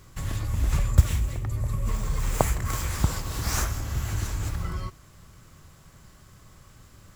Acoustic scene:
car